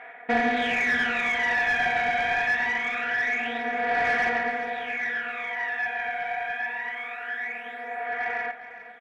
sad scream2 fx
scream, sounddesign, ghost